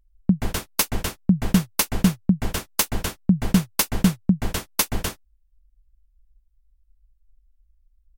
Drum Machine-Like Loop
This sounds kinda like a drum machine. I created in Audacity by generating various chirps and noises and editing them. It is 120 BPM.